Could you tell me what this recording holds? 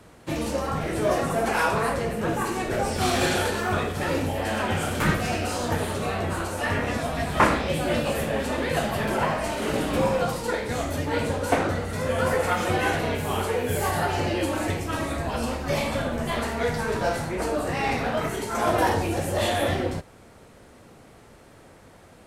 cafe - takk, northern quarter, manchester
Cafe in the northern quarter, Manchester